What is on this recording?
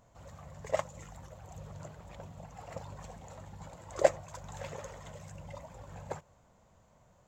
sea smooth waves novigrad
soft waves adriatic sea on the beach
beach, coast, field-recording, nature, sea, water, waves